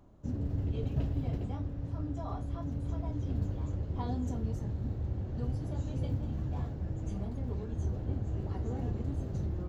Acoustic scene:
bus